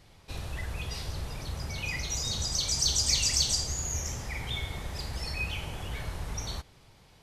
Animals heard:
Eastern Towhee, Gray Catbird, Ovenbird